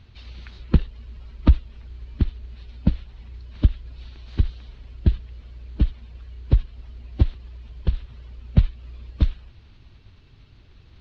Footsteps, patting
Me patting my hand on a couch cushion. Thought it sounded kinda like foot steps
couch, cushion, feet, foot, footstep, footsteps, ground, pat, patting, pillow, plod, step, steps, thud, thump, velour, walk, walking